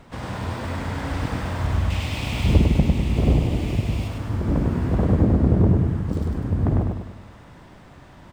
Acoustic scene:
street